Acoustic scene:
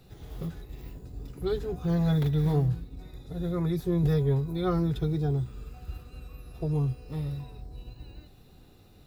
car